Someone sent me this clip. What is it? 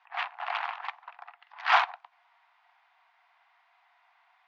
Shake, Pepples, Erratic Fast Shuffle
Foley for a bug scurrying along rocks in a glass tank. Fast, erratic hunting shuffling in the pebbles. Made by shaking a plastic jar of almonds.
sound, jar, nuts, falling, shuffle, bug, terrarium